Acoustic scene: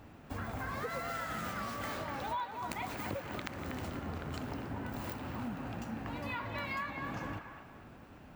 residential area